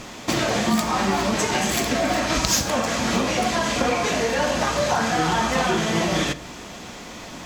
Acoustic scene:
cafe